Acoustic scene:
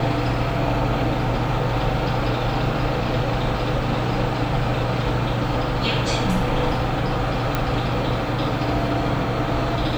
elevator